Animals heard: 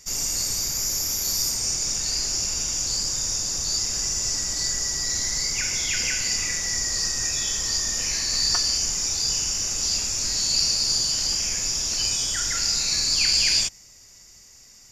Buff-breasted Wren, Rufous-fronted Antthrush